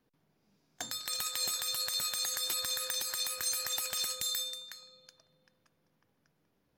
sound of the bell